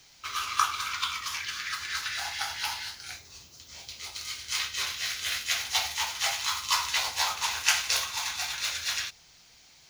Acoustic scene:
restroom